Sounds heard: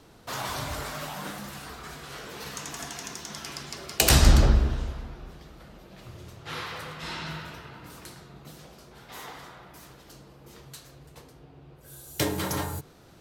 door open close, footsteps, running water, toilet flushing